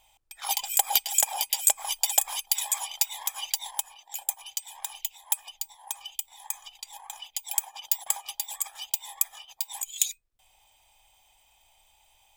Stirring drink in a coffee mug with a spoon.
ceramic, coffee, cup, metallic, mug, scrape, spoon, stir, stirring